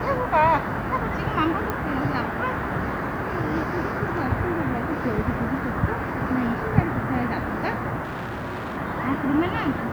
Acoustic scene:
residential area